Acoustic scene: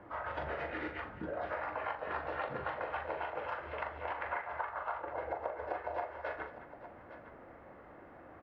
restroom